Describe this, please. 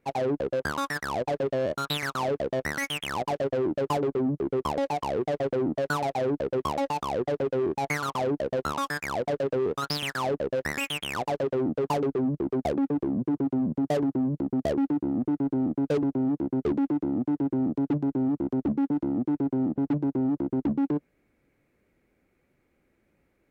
tb-03 120-40bpm random03
Sampled from my Roland tb-03. Created by using the randomize function and with the built-in distortion turned up. The tempo is lowered at the end.